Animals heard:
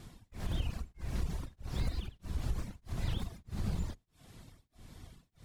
Black-capped Chickadee, Red-eyed Vireo